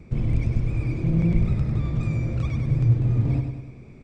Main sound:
mosquito